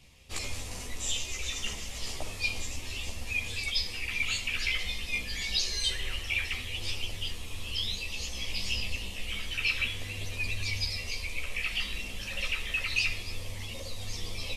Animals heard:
Apapane, Hawaii Amakihi, Iiwi, Omao, Red-billed Leiothrix